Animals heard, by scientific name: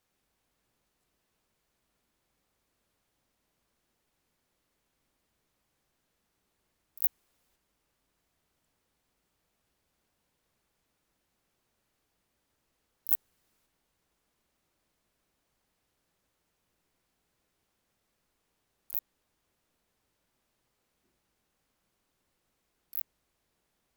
Phaneroptera nana